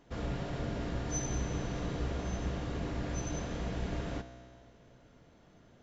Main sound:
fan